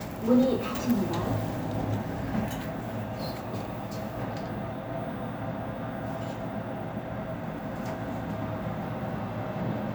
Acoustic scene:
elevator